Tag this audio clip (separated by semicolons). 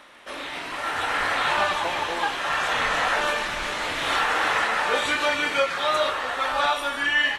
jeanne; street; festival; poznan; simone; crowd; performance; poland; malta; theatre